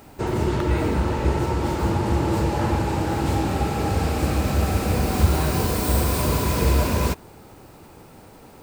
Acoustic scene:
subway station